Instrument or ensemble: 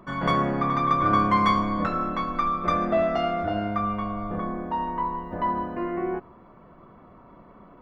solo piano